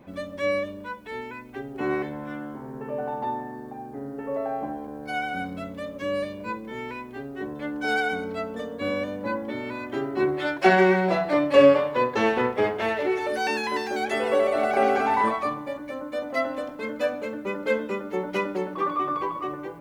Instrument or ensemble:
accompanied violin